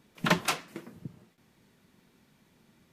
Opening a heavy door (and bounding in)
Someone with urgent news to deliver GRABS the door, SLAMS it open and bounds into the room!